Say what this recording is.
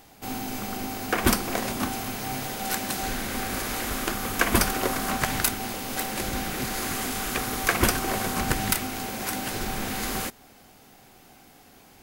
Printer - Laser
Laser jet printer: Print multiple pages.
print, machine, laser-jet-printer, laser-jet